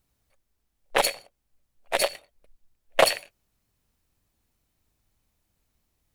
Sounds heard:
rattle